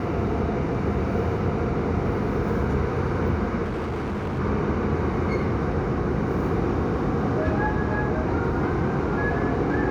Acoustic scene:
subway